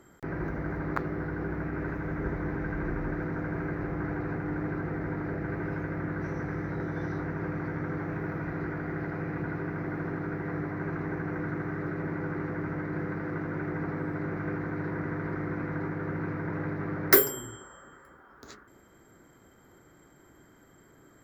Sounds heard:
microwave